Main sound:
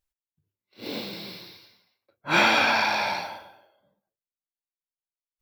sigh